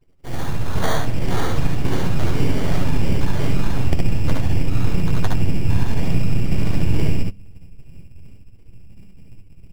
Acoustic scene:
crowded indoor